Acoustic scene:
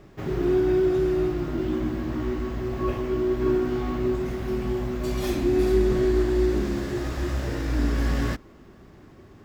cafe